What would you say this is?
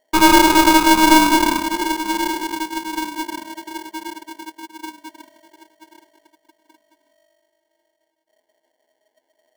THE DARK FUTURE
Dark Suspenseful Sci-Fi Sounds
Just send me a link of your work :)
Sci, Horror, Free, Scifi, Cinematic, Suspense, Dark, Futuristic, Ambient, Film, Drone, Atmosphere, Suspenseful, Mood, Movie, fi, Future